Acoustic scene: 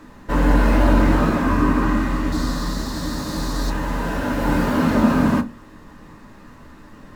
street